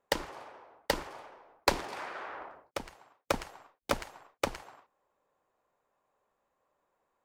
Shotgun Slight Mountain Reverb
Recording of a model-T shotgun with layers for impact. Compression applied in post.